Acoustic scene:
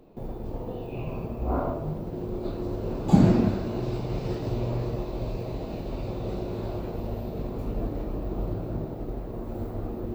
elevator